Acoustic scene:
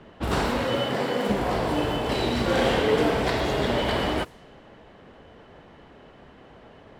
subway station